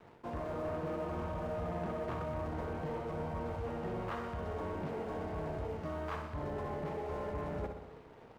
Short loops 10 03 2015 4
made in ableton live 9 lite
- vst plugins : OddlyOrgan, Balthor,Sonatina choir 1&2,Strings,Osiris6,Korg poly800/7 - All free VST Instruments from vstplanet !
- midi instrument ; novation launchkey 49 midi keyboard
you may also alter/reverse/adjust whatever in any editor
gameloop game music loop games organ sound melody tune synth piano
piano, sound, organ, melody, game, tune, loop, games, synth, music, gameloop